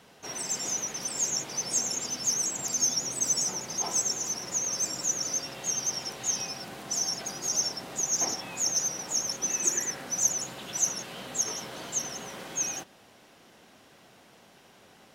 the starling brings food to his children
birds, noise, nature, recorder